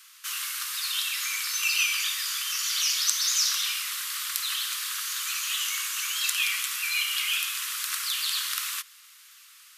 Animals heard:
American Robin, Black-and-white Warbler, Chestnut-sided Warbler, Indigo Bunting, Red-eyed Vireo, Rose-breasted Grosbeak